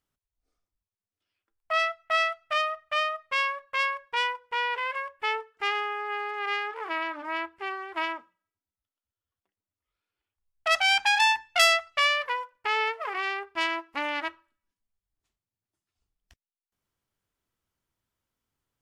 Jazzy trumpet lick over chords E and B, just me mucking around using a B-1 condenser at home. No effects have been added after recording.
i can i do play samples in 'to order' and take great pleasure in hearing what other people do with these samples...
lick, jazzy, trumpet